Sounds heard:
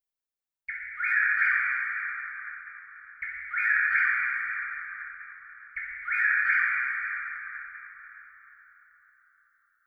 bird vocalization and bird call and bird song, bird, wild animals, animal